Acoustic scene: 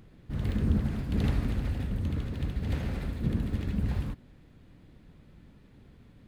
bus